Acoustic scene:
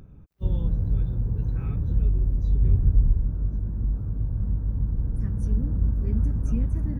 car